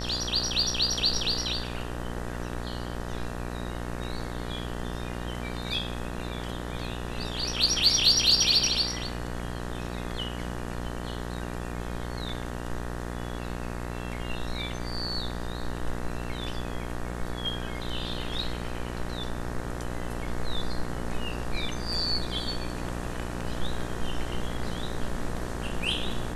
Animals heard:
Apapane, Hawaii Amakihi, Iiwi